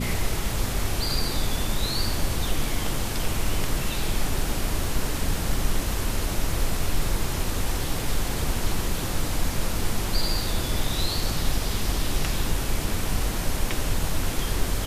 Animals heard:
Eastern Wood pewee, Ovenbird, Scarlet Tanager